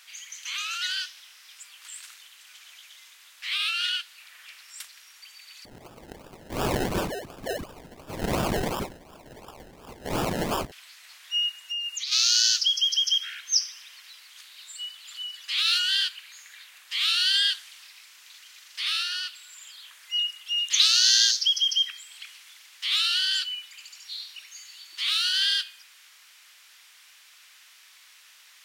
2012-04-29 spotted towhee
I went to record at a wildlife refuge today and I expected it to be quiet but unfortunately a huge train would pass every few minutes and also airplanes were constantly flying around. But in any case at one point this spotted-towhee came close to the mics and with a highpass filter it became an ok recording. He made two types of sounds, which was nice of him to share.
Recorded with a pair of AT4021 mics into a modified Marantz PMD661 and edited with Reason.